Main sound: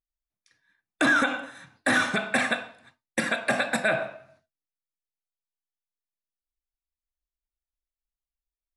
cough